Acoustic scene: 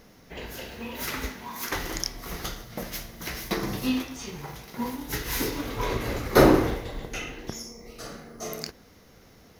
elevator